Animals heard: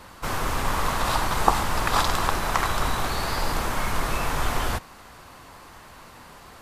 Black-throated Blue Warbler, Swainson's Thrush